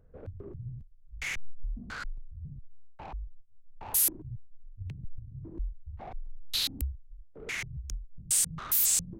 Random Fliter Noise
Random noises from Sylenth 1 adjust your headphones